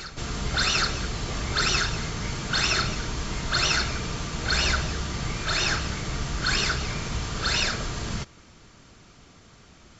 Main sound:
slide rail